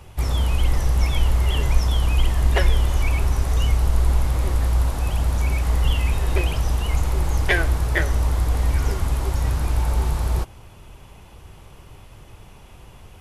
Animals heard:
American Robin, Northern Cardinal